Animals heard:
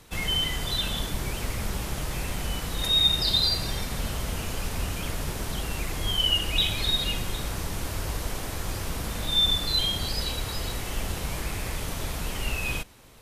Black-headed Grosbeak, Hermit Thrush